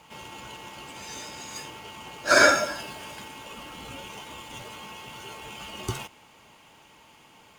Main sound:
sigh